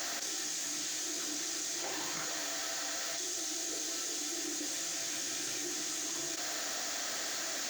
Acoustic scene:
restroom